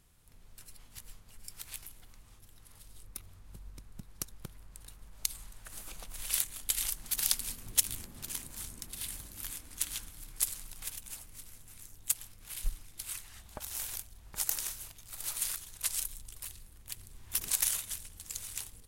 Sound of someone who’s making gardening. Sound recorded with a ZOOM H4N Pro and a Rycote Mini Wind Screen.
Son de quelqu’un faisant du jardinage. Son enregistré avec un ZOOM H4N Pro et une bonnette Rycote Mini Wind Screen.
countryside, garden, gardening, ground, rake, shovel